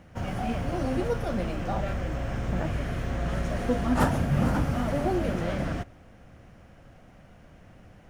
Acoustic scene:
subway